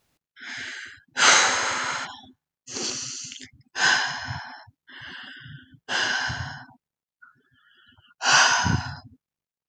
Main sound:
sigh